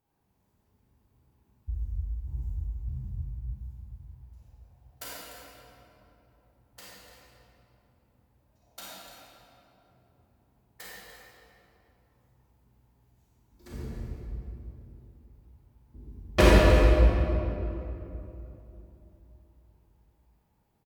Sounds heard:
footsteps, light switch, wardrobe drawer open close